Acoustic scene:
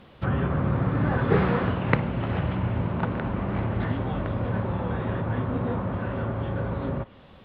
bus